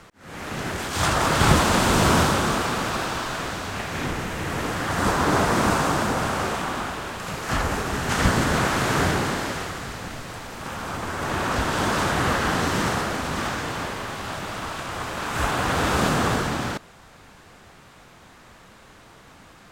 Recorded near Pattaya beach with Rode iXY a bit far away from the beach.